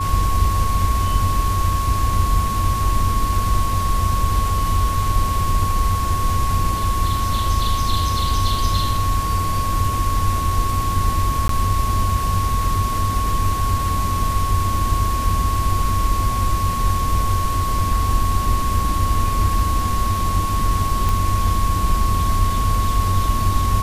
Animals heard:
Black-throated Green Warbler, Hermit Thrush, Ovenbird